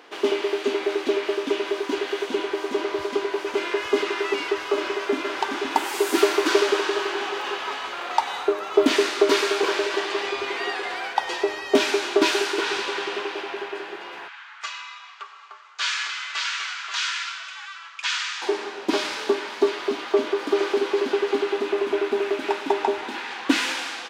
Chinese Traditional Ritual 2
Stereo recording of some ritual music using chinese musical instruments. A traditional Chinese ritual had been performed in the public open area of a housing estate. one of the ritual "performers" blew some alcohol onto the fire in the centre and a big fire blast out. The crowd was amazed. Recorded on an iPod Touch 2nd generation using Retro Recorder with Alesis ProTrack
chinese, hong-kong, ritual, traditional